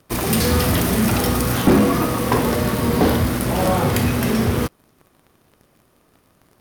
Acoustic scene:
restaurant